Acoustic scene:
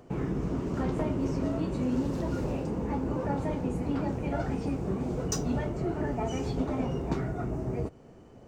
subway